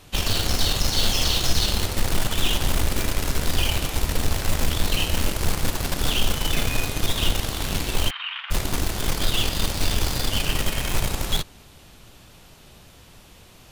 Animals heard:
Ovenbird, Red-eyed Vireo, Wood Thrush